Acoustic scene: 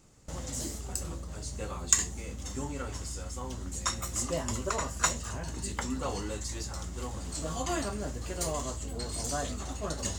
restaurant